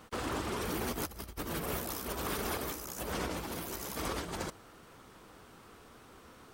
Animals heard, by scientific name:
Chorthippus albomarginatus